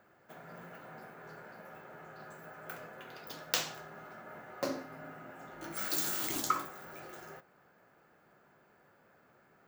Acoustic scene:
restroom